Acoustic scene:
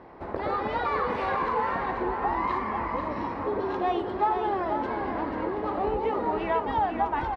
park